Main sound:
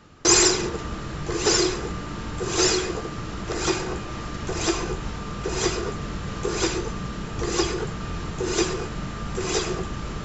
slide rail